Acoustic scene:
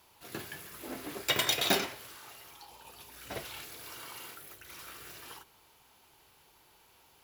kitchen